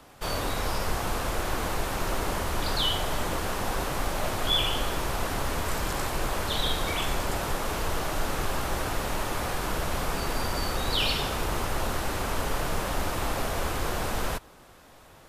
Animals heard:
Black-throated Green Warbler, Blue-headed Vireo